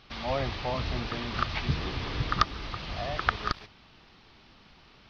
Fosa común de inmigrantes ahogados en el río Evros, en la frontera greco-turca
Mass grave of immigrants drowned in the river Evros, on the border between Greece and Turkey